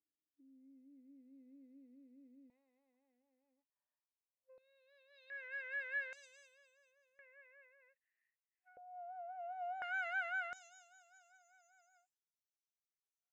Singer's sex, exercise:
female, long tones